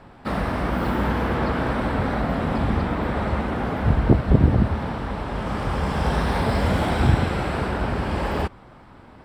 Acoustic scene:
residential area